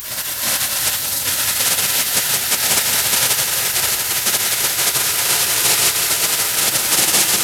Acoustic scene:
subway station